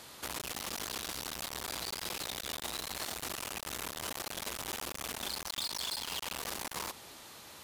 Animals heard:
Eastern Wood pewee, Mourning Warbler